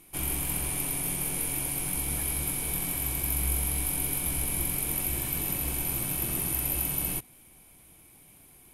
HOME TOILET LIGHT 01
The Light in my toilet buzzing
toilet, buzz